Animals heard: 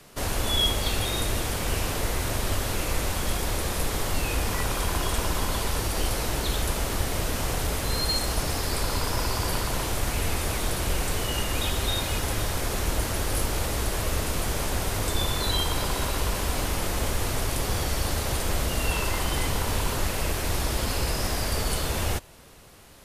Hermit Thrush, Orange-crowned Warbler